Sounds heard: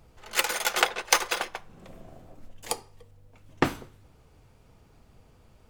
cutlery and silverware, domestic sounds and home sounds